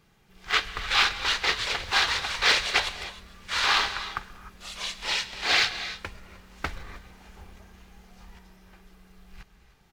wipe feet on doormat
wiping shoes on a doormat
doormat, foot, mat, welcome, wipe, wiping